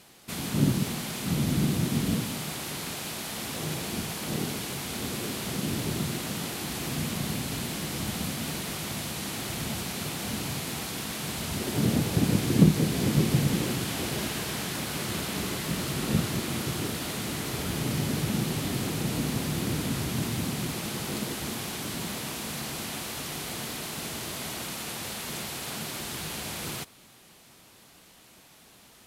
Heavy Rain and Thunder 1
Recorded during a heavy thunderstorm close to Hamburg/Germany.
atmosphere, lightning, rain, rainfall, thunder, wood